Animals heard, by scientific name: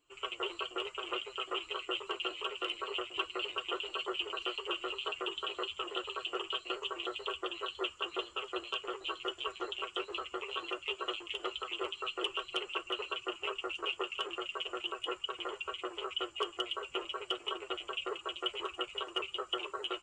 Boana faber, Sphaenorhynchus surdus